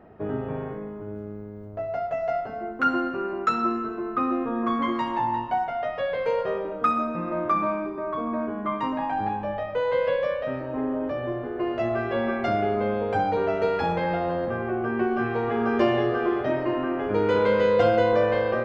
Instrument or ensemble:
solo piano